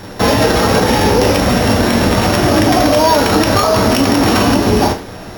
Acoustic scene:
crowded indoor